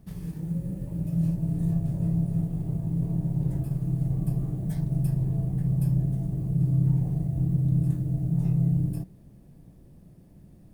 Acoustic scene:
elevator